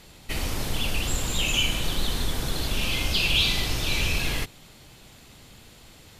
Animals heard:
Black-capped Chickadee, Ovenbird, Red-eyed Vireo, Rose-breasted Grosbeak, Wood Thrush